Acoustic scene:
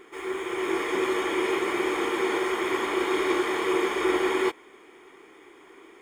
car